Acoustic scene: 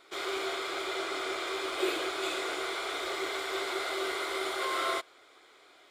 subway